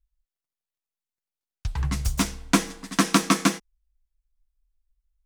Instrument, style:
drum kit, funk